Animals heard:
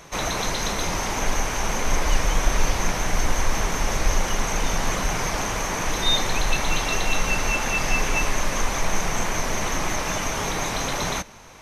African Bare-eyed Thrush, Sulphur-breasted Bushshrike